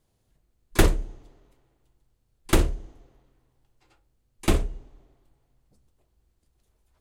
Metallic door open close.
door, hit